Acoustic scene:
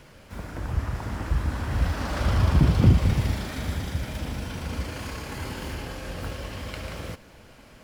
residential area